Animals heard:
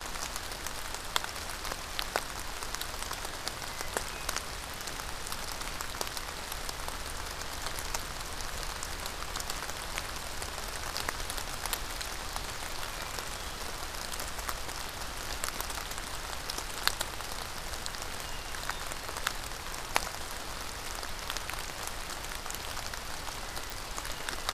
Hermit Thrush